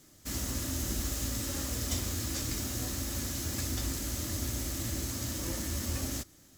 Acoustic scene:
restaurant